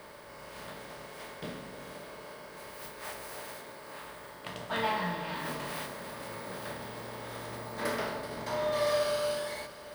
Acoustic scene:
elevator